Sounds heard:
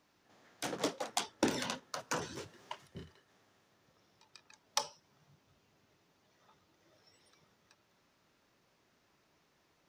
footsteps, light switch